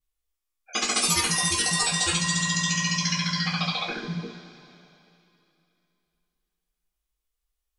Data processing sound